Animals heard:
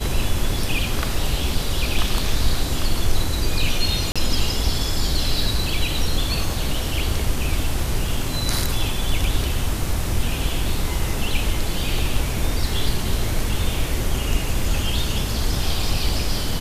Black-capped Chickadee, Ovenbird, Red-eyed Vireo, Winter Wren